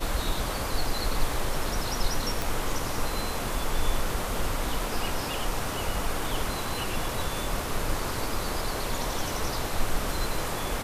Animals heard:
Dark-eyed Junco, MacGillivray's Warbler, Mountain Chickadee, Western Tanager